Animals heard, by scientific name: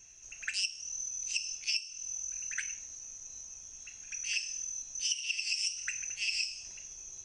Dendropsophus minutus, Leptodactylus podicipinus